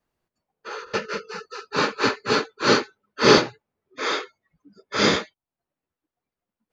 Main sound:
sniff